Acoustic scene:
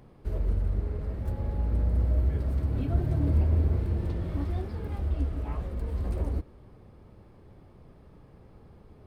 bus